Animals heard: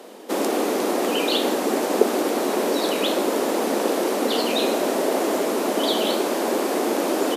Red-eyed Vireo